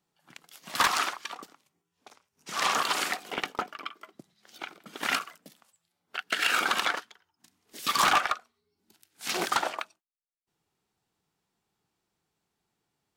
SFX wood stone floor scraping pile 01
SFX, wood, fall, pile, bunch, stone floor, drop, falling, hit, impact, scraping
scraping, wood, stone, drop, hit, SFX, pile, falling, floor, bunch, impact, fall